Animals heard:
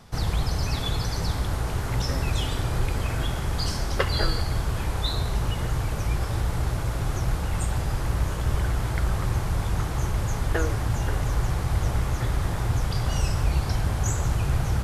Common Yellowthroat, Gray Catbird